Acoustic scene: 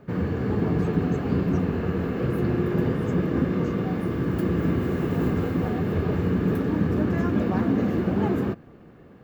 subway